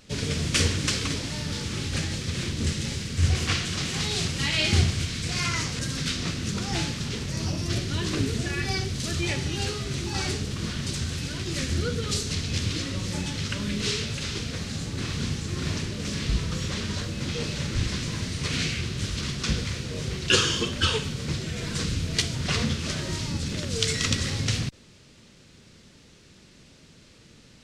Supermarket-01 (stereo)
the sound of a supermarket
babel, checkout, supermarket, cashout, counter, indoor, stereo, voices, german